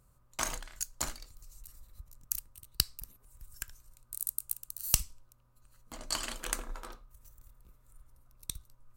Rubbing and breaking apart legos.
crunching, legos, plastic